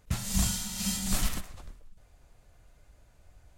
Scraping and hitting a metallic hollow object. Sounds a bit like a trash bin. Recorded in stereo with Zoom H4 and Rode NT4.